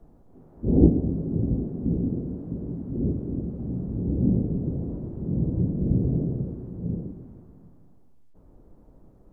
Distant Thunder 3
Sudden boom of distant thunder. Short and subtle. Makes for good storm background noise or as part of a large explosion's reverberation.
A bit low quality and is intended to be played at a low volume.
Recorded with a H4n Pro (built-in mics) 16/10/2019
Edited with Audacity (v2.3.2) 22/07/2021